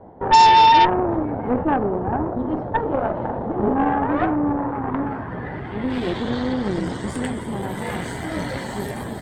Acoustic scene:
residential area